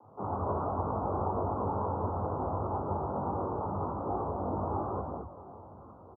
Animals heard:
Red-eyed Vireo